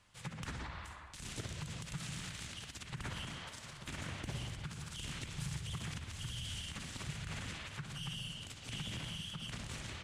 Fireworks in Silo
I let off fireworks inside a silo. Unfortunately the best audio I got was from the gopro inside. In the beginning you hear the door slam, then the hissing of the fire shower which lights all the other fireworks - then things go crazy.